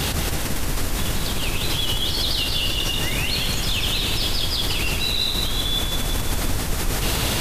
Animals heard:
Purple Finch